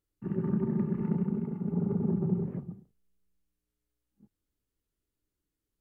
Deep growling rumble. Sounds like a monster or a lion. Made with a block scraping along a cement floor, pitch shift and reverb added.